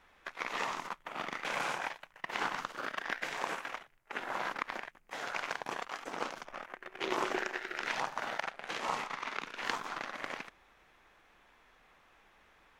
Walking On Frozen Snow, Handheld Mic
A stereo field-recording of footsteps on frozen snow (followed by mic) . Rode NT-4 > FEL battery pre-amp > Zoom H2 line in.
snow, stereo, field-recording, footsteps, xy, walking, handheld-mic, ice